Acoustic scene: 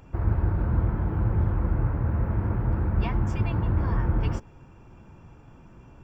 car